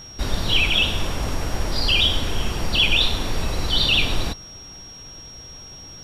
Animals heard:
Dark-eyed Junco, Red-eyed Vireo